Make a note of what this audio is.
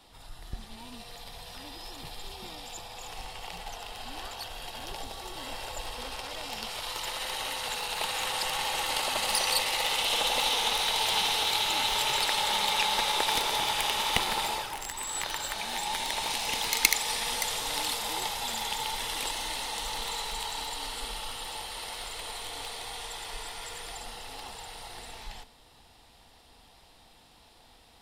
Field-recording of a remote controled miniature bulldozer scooping sand at a playground.
Recorded with Zoom H1
machine, electric, motor, controled, remote, Buldozer, engine, minuature